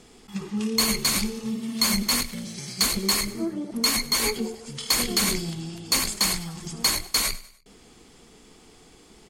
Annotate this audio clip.
Just crazy looping that I made just for fun, last year, when I worked with independent film makers.
Original sound was recorded by me using Roland R-44.
You can use it for alarm or receipt for cellphone or anything.
crazy, alarm, clock, loop